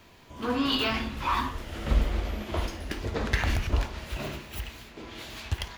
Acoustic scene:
elevator